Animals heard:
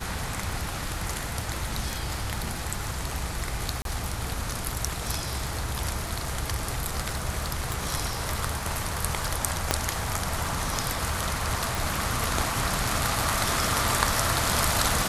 Gray Catbird